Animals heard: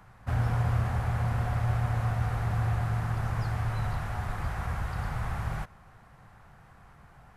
Gray Catbird